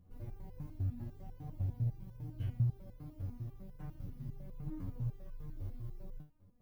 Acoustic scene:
elevator